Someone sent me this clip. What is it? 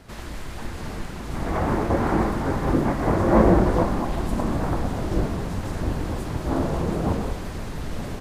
thunder 2 + plane
A sustained, distant, fairly striking thunderclap in the middle of a heavy rainstorm, followed by the sound of a plane in the distance, recorded from the second floor window of a town house about half-a-mile from a small airport.
aeroplane, distance, rain, storm, thunder